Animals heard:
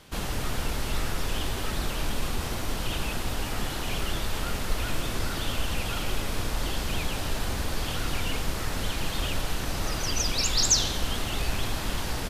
American Crow, Chestnut-sided Warbler, Red-eyed Vireo